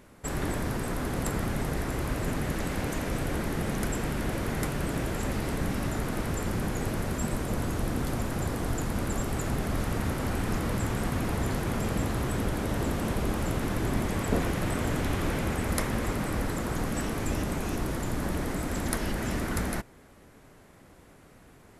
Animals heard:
Tufted Titmouse